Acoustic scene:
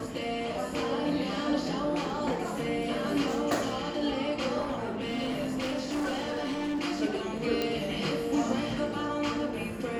cafe